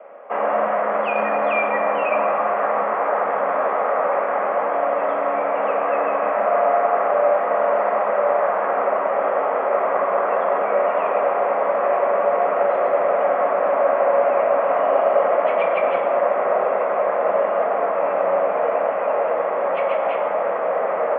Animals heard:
American Robin, Baltimore Oriole